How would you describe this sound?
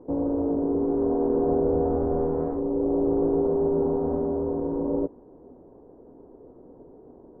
2 chords by preversed reverbs effect on electric guitar .... slow down by adobe premier CS5 about 35%
Ambient, angry, Cinematic, Dark, dim, Drone, echo, Film, guitar, Movie, nerve, preverse, reverbs, strange